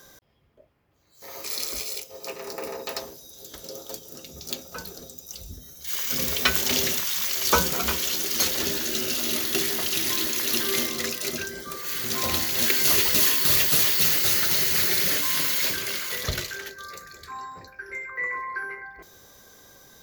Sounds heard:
cutlery dishes, phone ringing, running water